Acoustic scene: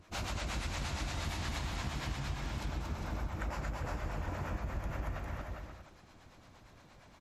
residential area